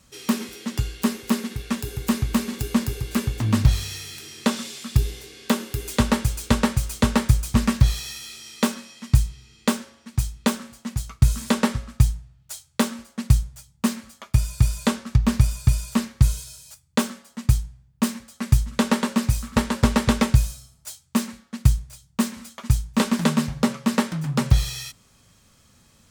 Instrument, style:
drum kit, funk